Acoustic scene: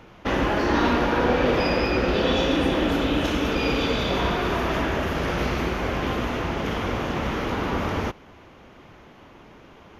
subway station